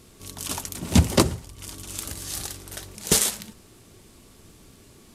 A sound effect of refrigerator being opened.